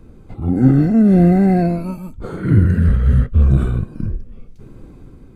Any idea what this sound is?
Just a moaning zombie.
growl, horror, undead